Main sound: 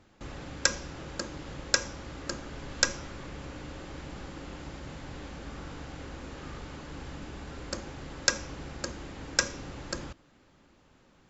valve